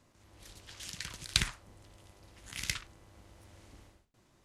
A lot of sound design effect sounds, like for breaking bones and stuff, are made from 'vegetable' recordings. Two Behringer B-1 mics -> 35% panning.
pulse, bones